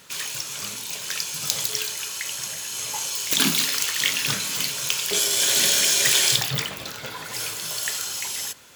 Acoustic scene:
restroom